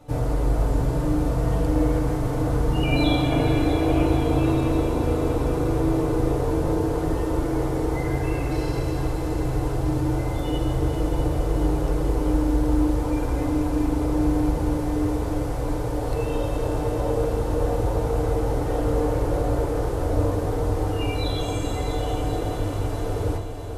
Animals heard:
Wood Thrush